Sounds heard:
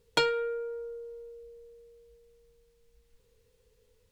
plucked string instrument, musical instrument, music